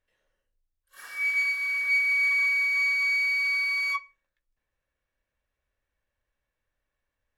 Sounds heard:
wind instrument and woodwind instrument, musical instrument, music